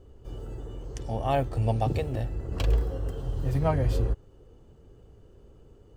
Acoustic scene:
car